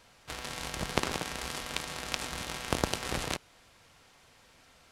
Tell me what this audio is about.
Thunder - bad microphone
Bad microphone connection - pops - buzzes and generally loud noise. This is more a bad microphone connection than a recording of thunder. Its what happens when you are in the right place at the right time, but your equipment refuses to cooperate.
1:19 - Recorded Spring of 1989 - Danbury CT - EV635 to Tascam Portastudio.
buzz, effect, field-recording, noise, soundeffect, thunder, thunderstorm